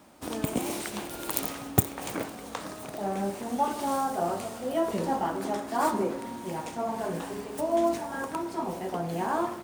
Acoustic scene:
crowded indoor